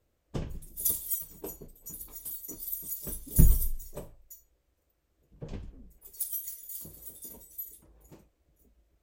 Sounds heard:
door open close, keychain